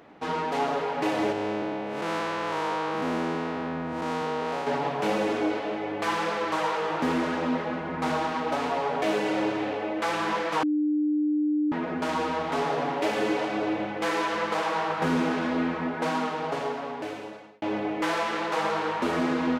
Modular synth loop
Modular synth with looping notes and gradual detuning